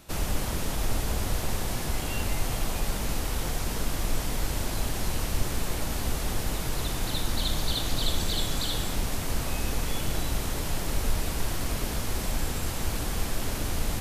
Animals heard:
Golden-crowned Kinglet, Hermit Thrush, Ovenbird